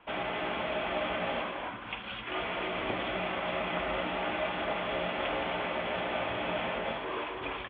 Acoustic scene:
kitchen